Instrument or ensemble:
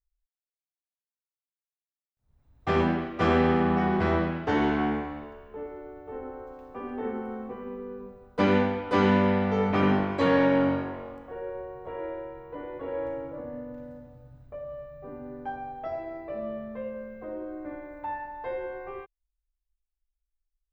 solo piano